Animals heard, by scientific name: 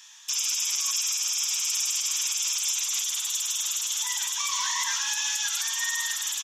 Tettigettalna argentata